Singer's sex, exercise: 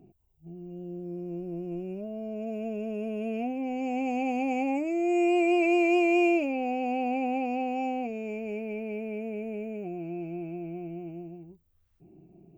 male, arpeggios